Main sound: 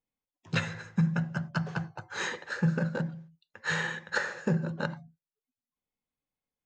laughter